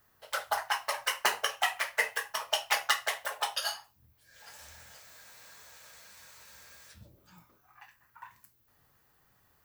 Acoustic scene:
kitchen